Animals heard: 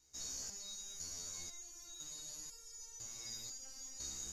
Spot-winged Antshrike